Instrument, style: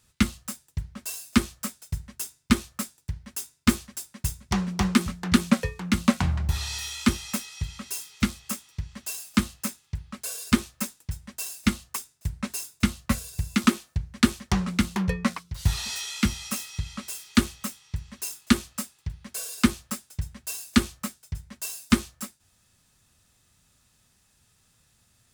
drum kit, soul